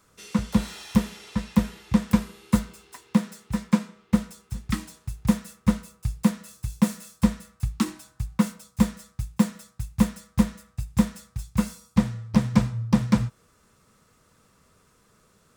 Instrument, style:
drum kit, jazz